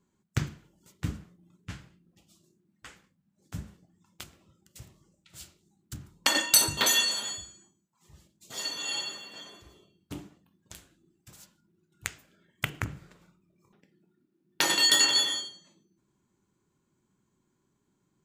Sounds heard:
cutlery dishes, footsteps